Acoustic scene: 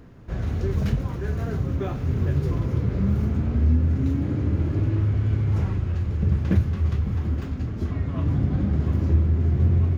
bus